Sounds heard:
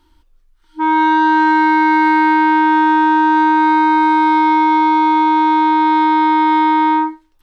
wind instrument and woodwind instrument, musical instrument, music